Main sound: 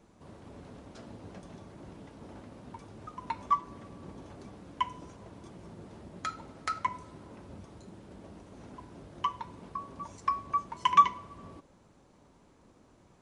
bell